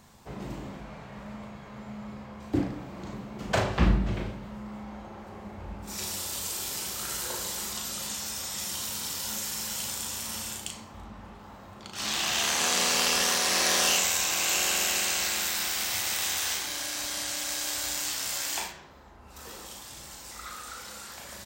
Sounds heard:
running water, wardrobe drawer open close